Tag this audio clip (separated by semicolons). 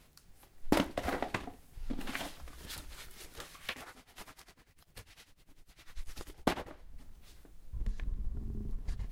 hit; drop; Book; shelf